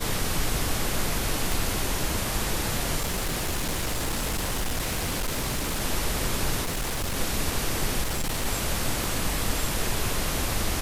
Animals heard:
Golden-crowned Kinglet